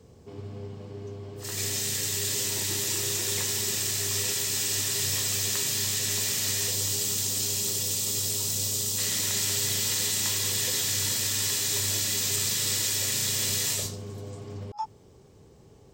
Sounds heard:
running water